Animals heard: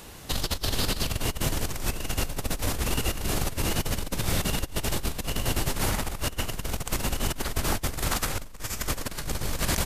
Northern Waterthrush